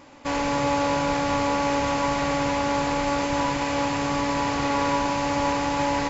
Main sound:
fan